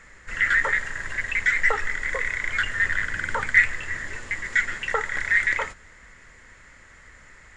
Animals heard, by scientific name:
Boana bischoffi, Boana faber, Sphaenorhynchus surdus